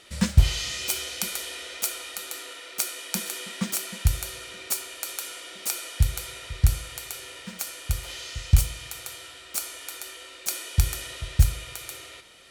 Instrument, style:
drum kit, jazz